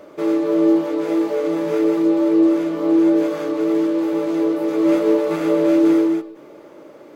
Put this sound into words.
A semi-vocal pad made with granular synthesis, this has a "choirish" sound and some interesting texture and noise in the background. It has correct loop points so that it may be played indefinitely in a sampler.
ambient, choir, granular, loop, noise, pad, static, synth